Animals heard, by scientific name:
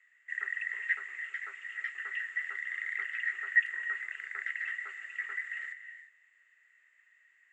Boana bischoffi, Boana faber, Physalaemus cuvieri, Sphaenorhynchus surdus